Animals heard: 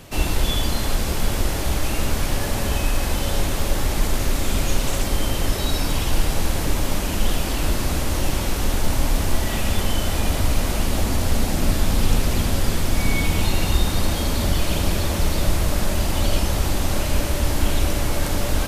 Hermit Thrush, Ovenbird, Red-eyed Vireo